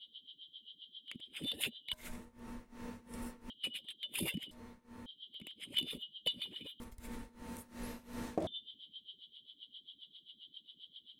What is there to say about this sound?
Glass Jar!
Unscrewing and screwing on a lid to a mason jar. Recorded using an AKG Perception 120 in my home studio.